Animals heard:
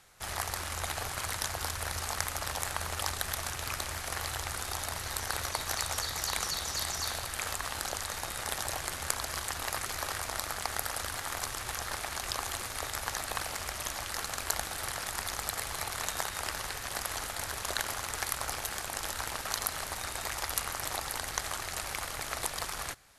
Black-capped Chickadee, Ovenbird